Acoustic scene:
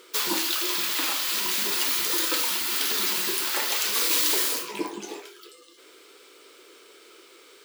restroom